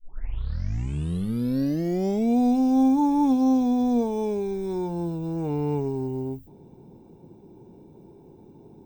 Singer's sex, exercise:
male, scales